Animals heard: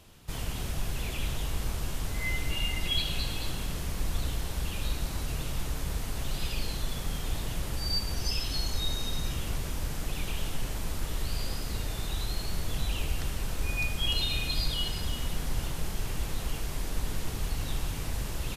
Eastern Wood pewee, Hermit Thrush, Red-eyed Vireo